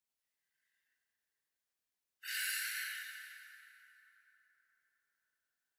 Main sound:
sigh